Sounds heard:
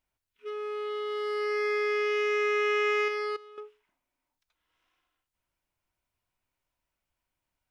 wind instrument and woodwind instrument, musical instrument, music